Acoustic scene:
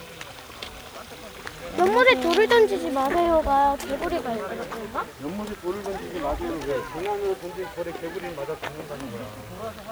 park